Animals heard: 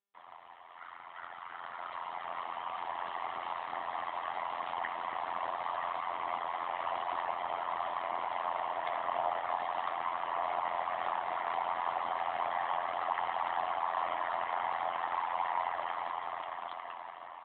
American Crow